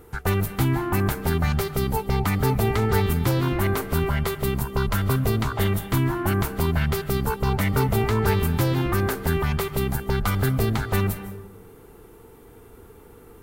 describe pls
reggae sample
reggae sound made whit magix music maker
reggae, magix, maker